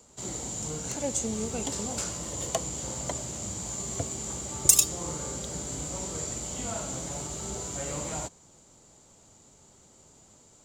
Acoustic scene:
cafe